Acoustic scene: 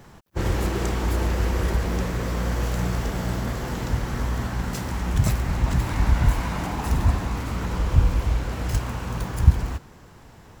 residential area